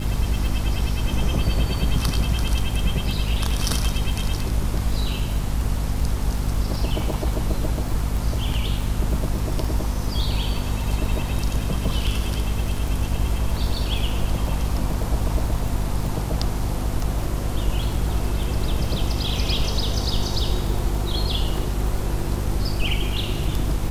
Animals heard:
Broad-winged Hawk, Ovenbird, Red-breasted Nuthatch, Red-eyed Vireo, Yellow-bellied Sapsucker